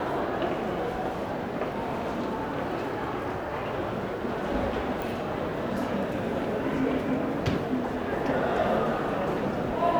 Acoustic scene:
crowded indoor